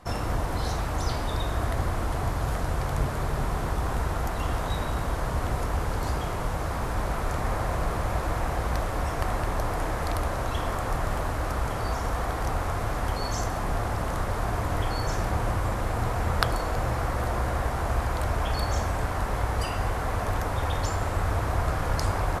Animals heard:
Gray Catbird